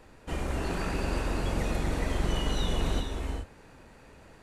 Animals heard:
Apapane, Iiwi